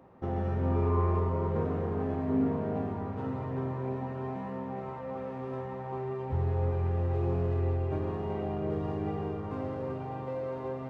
Free soundtrack for using with Zombies/apocalypse type of movies.
movie, zombies, abandon, Thriller, soundtrack, apocalypse